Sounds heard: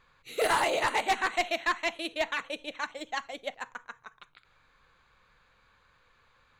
laughter, human voice